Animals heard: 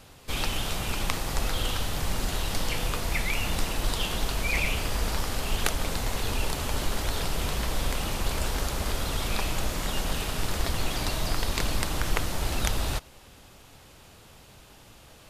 Scarlet Tanager